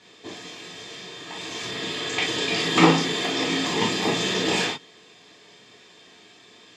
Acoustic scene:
kitchen